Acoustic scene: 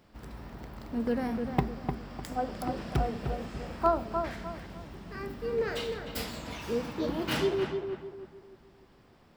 cafe